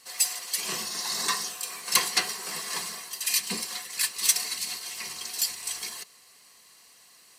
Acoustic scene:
kitchen